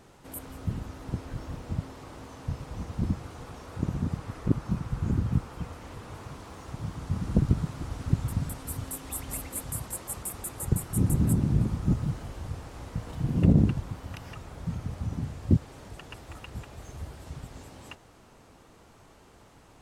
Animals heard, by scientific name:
Yoyetta celis